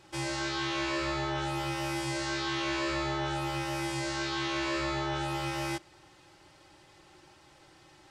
Sound effect made with VOPM. Suggested use - Ambient forcefield loop
FM-synthesis, video-game